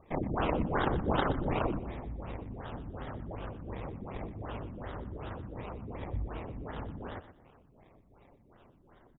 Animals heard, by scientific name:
Gomphocerippus rufus